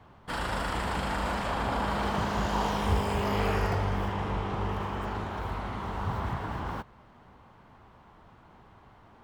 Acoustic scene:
street